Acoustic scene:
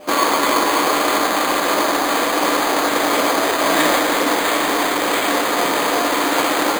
subway